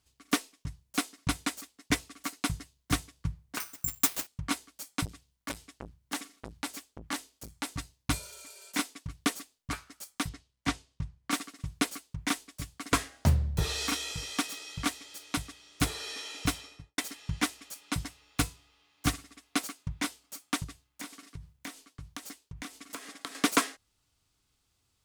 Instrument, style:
drum kit, neworleans